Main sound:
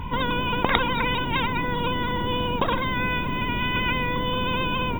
mosquito